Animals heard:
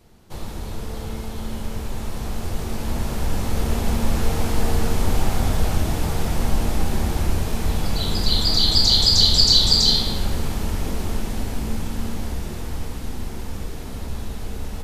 Ovenbird